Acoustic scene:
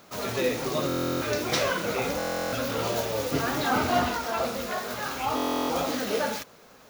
restaurant